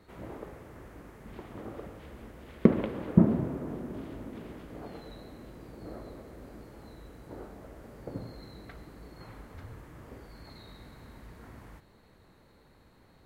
Distant Fireworks
New-Years Fireworks in the distance as heard from a place. Almost isolated safe for a car that drove by twice and one of my rabbits squeaking a few times. Individual bits might even pass for war-time atmosphere.
fire-works, fireworks, adpp, distant, fire-crackers, rockets, car, explosion